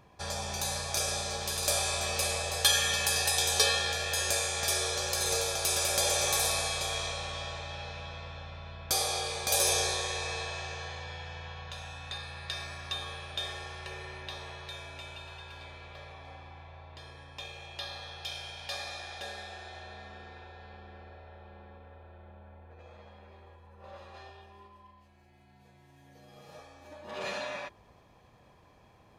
Vintage cymbal from the 50s, 60s, 70s? I'm demo playing it. Mono recorded in a dry room (Q-Factory rehearsal space in Amsterdam) with Shure SM58 going into MOTU Ultralite MK3.